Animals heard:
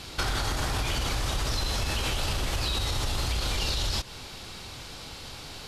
Gray Catbird, Ovenbird